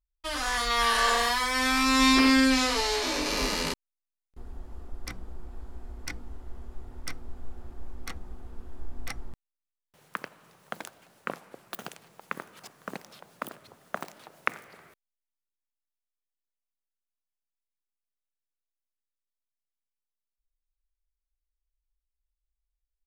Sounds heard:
door open close, footsteps, microwave